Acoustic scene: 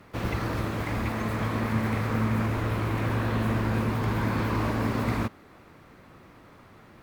residential area